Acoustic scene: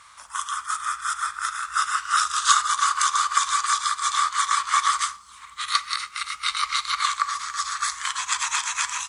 restroom